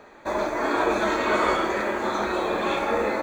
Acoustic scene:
cafe